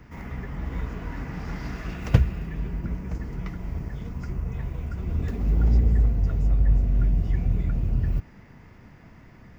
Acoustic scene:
car